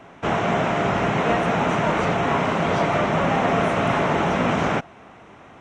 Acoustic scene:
subway